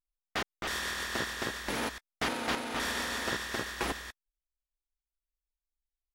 113 beat sperm innit
113 beats per minute... uhh. another remix of samples by kat.
loop, drumloop, glitch, know, dont, noise, bpm, thing, 113, circuit-bent